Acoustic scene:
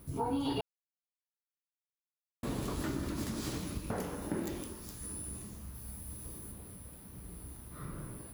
elevator